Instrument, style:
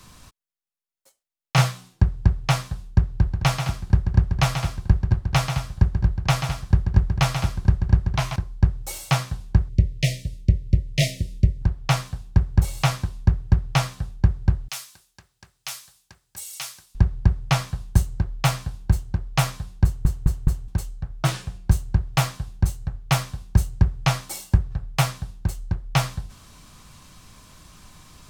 drum kit, rock